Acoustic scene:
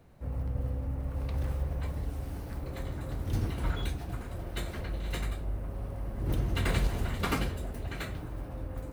bus